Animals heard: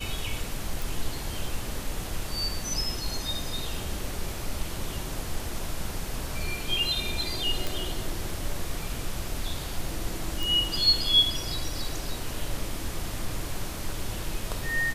Blue-headed Vireo, Hermit Thrush